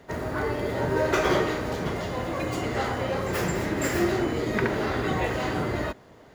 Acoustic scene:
cafe